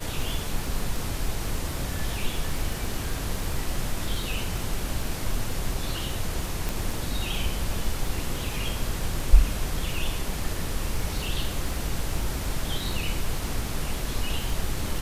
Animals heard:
Hermit Thrush, Red-eyed Vireo